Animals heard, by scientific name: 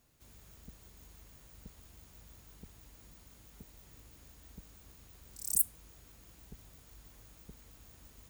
Lluciapomaresius stalii